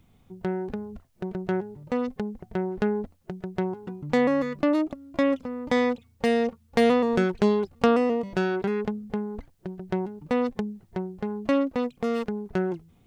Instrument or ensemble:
acoustic guitar